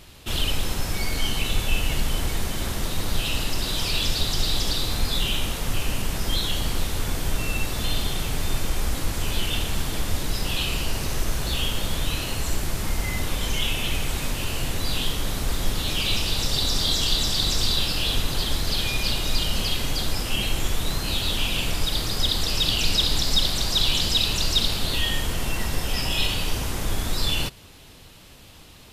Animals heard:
Black-throated Green Warbler, Eastern Wood pewee, Hermit Thrush, Ovenbird, Red-eyed Vireo